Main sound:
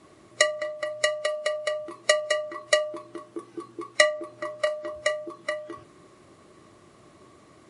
drip